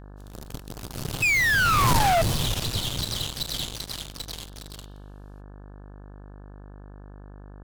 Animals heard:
Ovenbird, Red-eyed Vireo